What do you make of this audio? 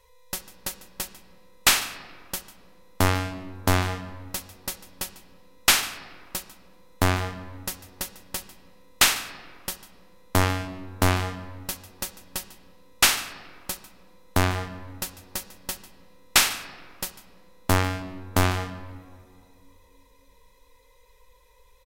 This came from the cheapest looking keyboard I've ever seen, yet it had really good features for sampling, plus a mike in that makes for some really, really, really cool distortion.
90, 90bpm, ballad, beat, cheap, drums, electronic, keyboard, loop, machine, slow, toy